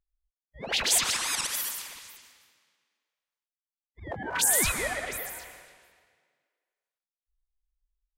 Magical fizzlerz 1
A sound when something is being processed magically.
bubbles, component, fizzles, magic, recipe